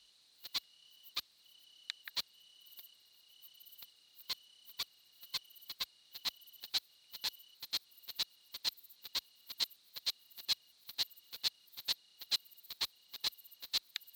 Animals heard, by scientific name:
Platycleis intermedia